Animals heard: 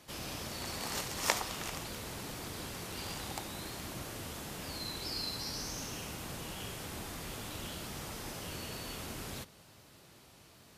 Black-throated Blue Warbler, Black-throated Green Warbler, Eastern Wood pewee